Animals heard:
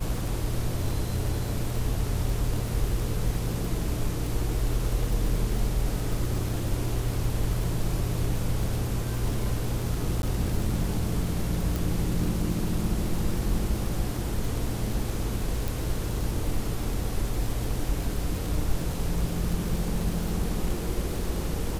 White-throated Sparrow